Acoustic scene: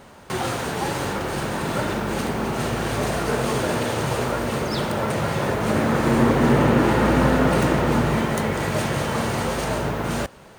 residential area